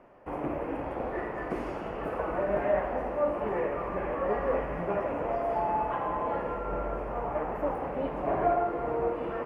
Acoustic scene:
subway station